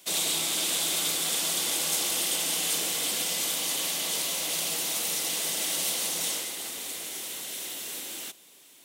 20160302 06.ushuaia.train
Tourist train arriving to station, some talk in background. Recorded near Tren del Fin del Mundo (Tierra de Fuego National Park, Argentina), using Soundman OKM capsules into FEL Microphone Amplifier BMA2, PCM-M10 recorder.
field-recording, railway, train, traffic, station